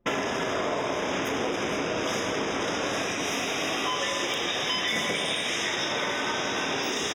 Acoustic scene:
subway station